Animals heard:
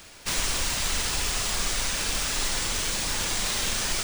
Blue-headed Vireo